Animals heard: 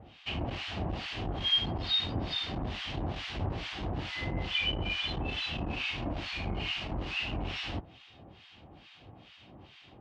American Robin, Hermit Thrush